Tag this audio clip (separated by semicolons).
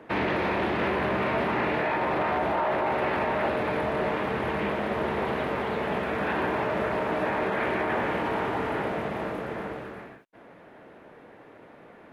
bell; depart; stereo; train